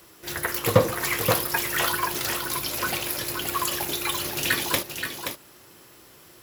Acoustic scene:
kitchen